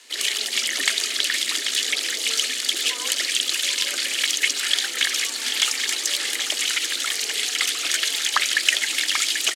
water splashing, very bright. Recorded at El Generalife gardens, Granada, S Spain. Soundman OKM mics, FEL preamp and Edirol R09 recorder